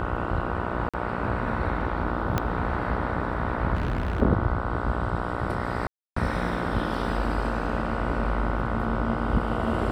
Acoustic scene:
residential area